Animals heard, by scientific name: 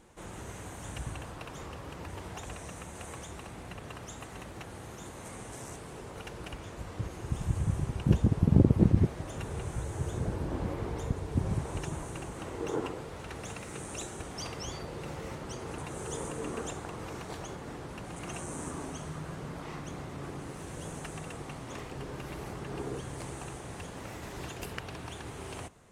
Yoyetta cumberlandi